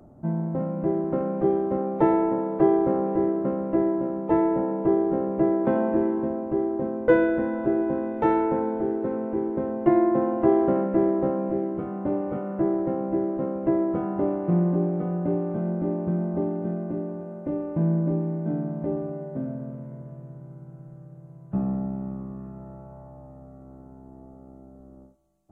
Ambient Piano Music #1
Ambient soft piano music.
Made using
• M-Audio Oxygen 61
• FL Studio
• Independence VST
I'm fine if you use this in a for-profit project, as long as you credit.
grand, keyboard, music, piano, soft, multisample, synth, ambient